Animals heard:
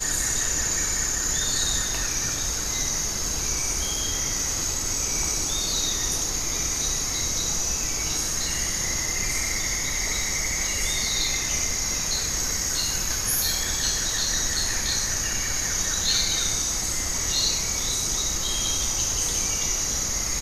Buff-throated Woodcreeper, Cinnamon-throated Woodcreeper, Hauxwell's Thrush, Piratic Flycatcher